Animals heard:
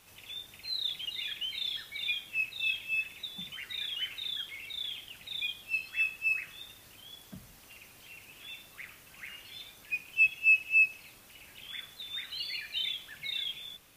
Sulphur-breasted Bushshrike, White-browed Robin-Chat